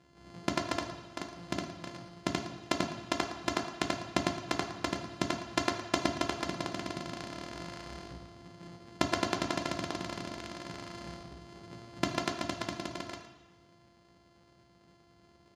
And what about this other kitchen add?
I stood over 5 min repeating this stupid movement with the coffee dish. Funny too!